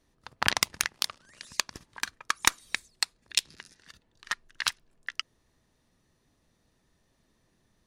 En Drink Crushed
Crushing a tall energy drink cans slowly by hand.